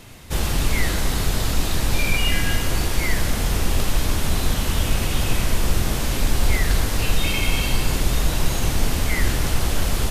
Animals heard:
Eastern Wood pewee, Veery, Wood Thrush